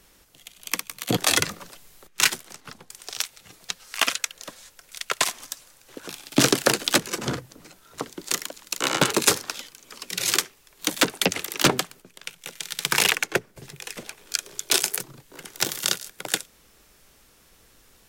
Wood-break-stress
stretch, stress, Wood, breaking, breaks